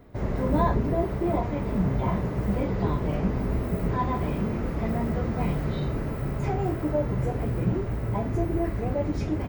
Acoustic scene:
bus